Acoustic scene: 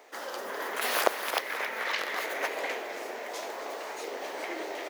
crowded indoor